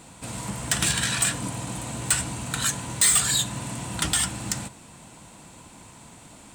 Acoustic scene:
kitchen